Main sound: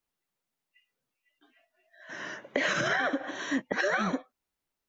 cough